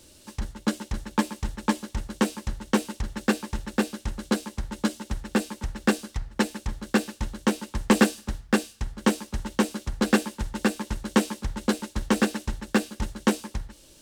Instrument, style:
drum kit, country